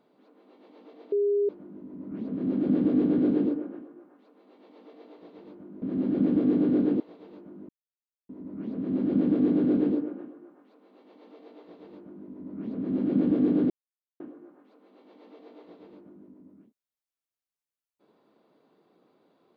weird feedback loop
A weird ambient loop I made with echoes and feedback through a mixing desk.
ambient, feedback, drone, atmosphere, texture